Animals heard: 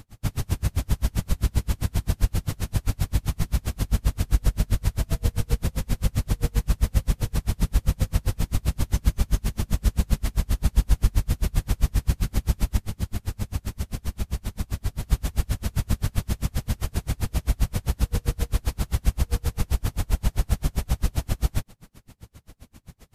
Blackburnian Warbler, Mourning Dove